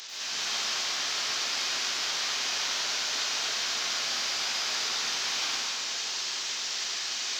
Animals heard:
Black-throated Green Warbler